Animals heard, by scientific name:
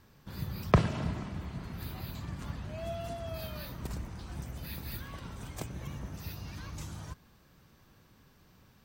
Pterophylla camellifolia